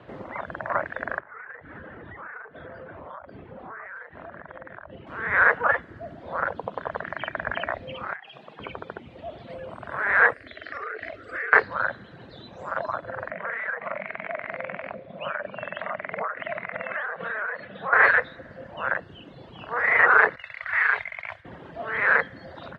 Sounds of frogs and birds in "Bagno Przecławskie" nature reserve in Poland.
Recorded with Zoom H2n (2CH mode).